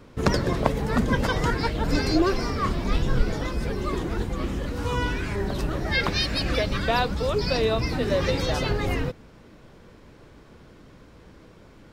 city park Tel Aviv
city park with playground in Tel Aviv Israel
PARK, Playground